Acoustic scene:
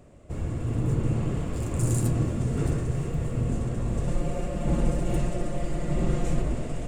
subway